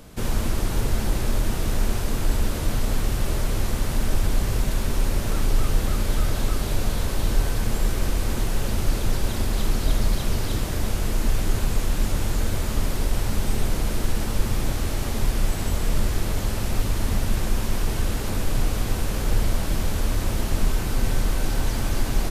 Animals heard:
American Crow, Ovenbird